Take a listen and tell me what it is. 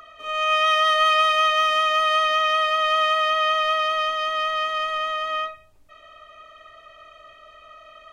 violin arco vib D#4
violin arco vibrato
vibrato, violin, arco